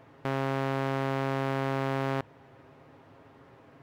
C-1 recorded with a Korg Monotron for a unique synth sound.
Recorded through a Yamaha MG124cx to an Mbox.
Ableton Live
korg, Monotron, Sample, sampler, sfx, sound, synth